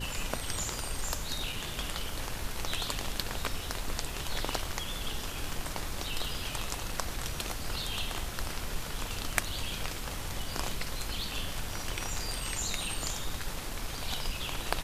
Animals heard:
Blackburnian Warbler, Red-eyed Vireo